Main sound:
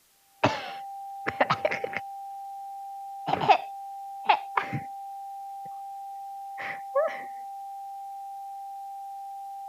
throat clearing